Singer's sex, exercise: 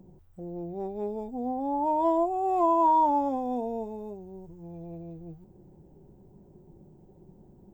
male, scales